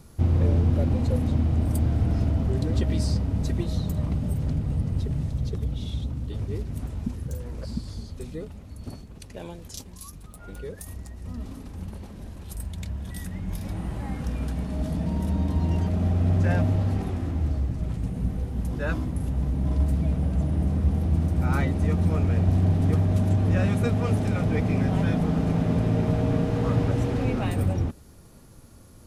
combi taxi from Cape Town central taxi rank to Observatory (part 1: gaadjie, yimalini? setting off)
street, taxi, south-africa, urban, field-recording, cape-town